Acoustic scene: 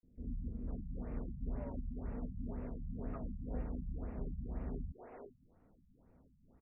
bus